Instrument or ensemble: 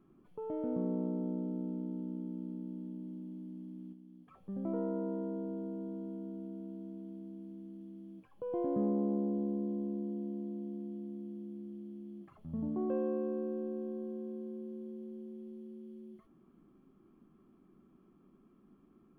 electric guitar